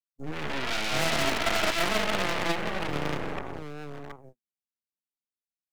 zombie pain1
creepy, game, pain, scary, zombie